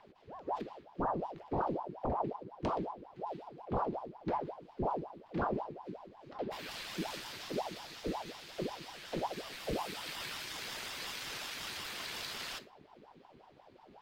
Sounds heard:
footsteps, phone ringing, running water